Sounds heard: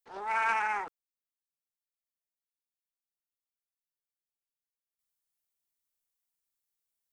meow, cat, domestic animals and pets, animal